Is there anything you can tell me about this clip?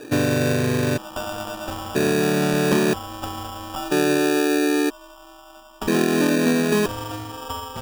Was in a pile of older stuff about to be deleted! Can be applied to various styles.
NO MIXING APPLIED.